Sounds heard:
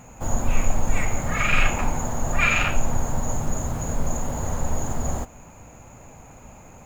frog, wild animals, animal